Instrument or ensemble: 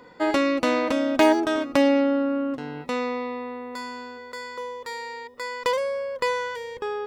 acoustic guitar